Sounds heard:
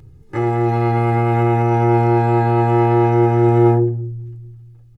bowed string instrument, musical instrument, music